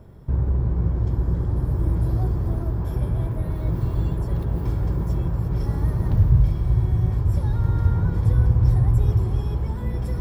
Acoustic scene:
car